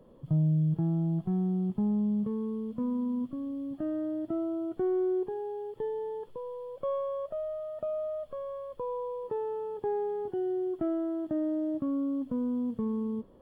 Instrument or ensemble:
electric guitar